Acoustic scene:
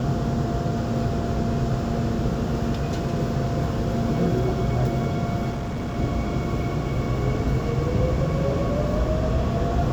subway